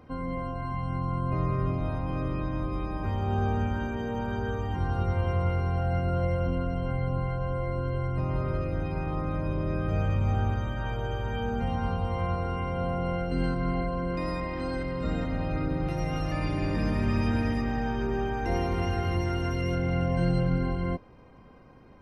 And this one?
Cathedral Organ
Some chords played on an organ. It sounds like your in a cathedral.
God, chords, ambient, holy, organ, cathedral, church